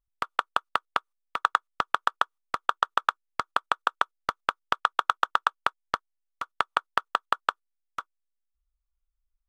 My homemade version of the iPhone texting sound. I couldn't find a clean one so I just made one! Plus, it's technically clear from Apple this way ;)
I used Reason's NNXT sampler and plugged in a soft snare sidestick sample, tweaked the resonant bandpass frequency to give it that clacky tone, added a transient shaper to tame the click and bring out the body a bit, then slapped on a limiter.